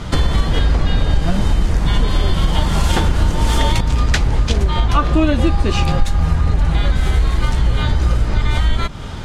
file- markt karl marx allee- koppenstraße 11.45done
marcet place karl marrx allee / koppenstraße 2009 13.
11.45 o´clock - u can hear a fruit salesman talkin and the weaky sound is from a cheap terrible santa claus puppet- the man says its good ;-) you also can hear arabian music sometimes in the back